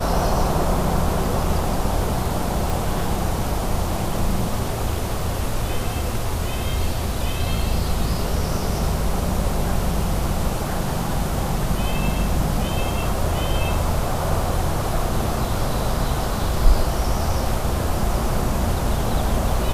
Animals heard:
American Goldfinch, Northern Parula, Ovenbird, Red-breasted Nuthatch